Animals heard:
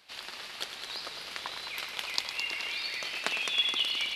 Red-billed Leiothrix